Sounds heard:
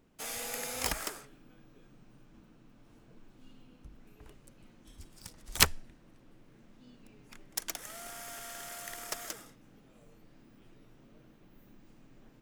camera, mechanisms